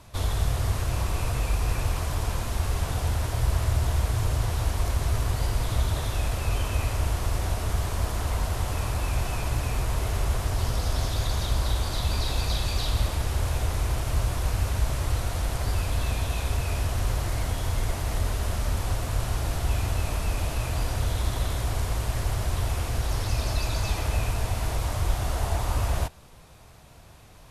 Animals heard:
Chestnut-sided Warbler, Ovenbird, Tufted Titmouse